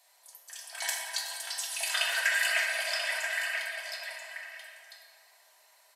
A sound effect of a somebody peeing in a toilet